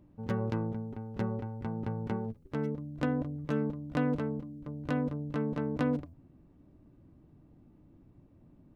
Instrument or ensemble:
acoustic guitar